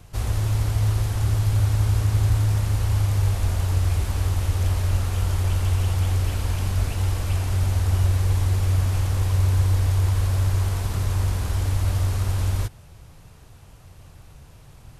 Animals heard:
Great Crested Flycatcher